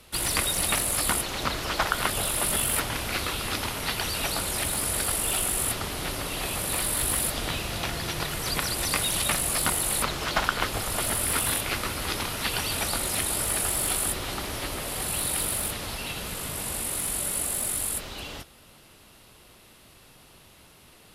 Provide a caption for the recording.
Joggers running on a gravel trail at Moraine Hills State Park in Illinois. There are ambient nature sounds like birds and crickets you could probably edit out and loop.